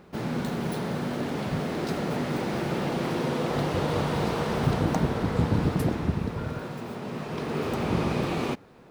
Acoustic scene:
subway station